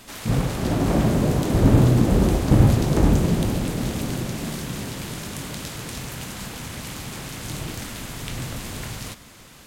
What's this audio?
Sudden thunder during a tropical storm. Recorded in Kuala Lumpur, Malaysia, with a Zoom H6.